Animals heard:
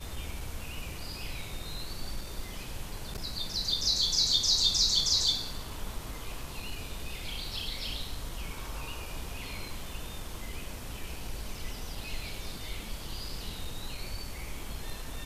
American Robin, Black-capped Chickadee, Blue Jay, Chestnut-sided Warbler, Eastern Wood pewee, Mourning Warbler, Ovenbird